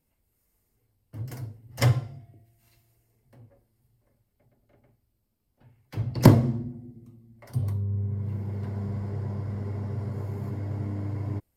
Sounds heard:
microwave